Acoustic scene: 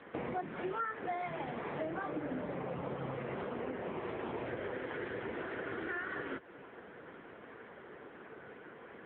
residential area